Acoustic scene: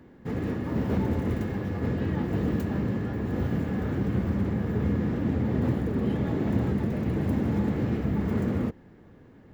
subway